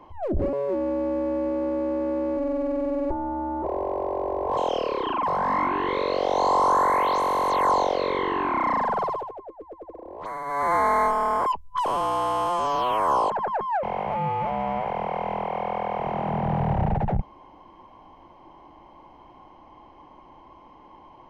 elektronische reel
Created with the Make Noise Tape & Microsound Music Machine for use in the Make Noise Morphagene.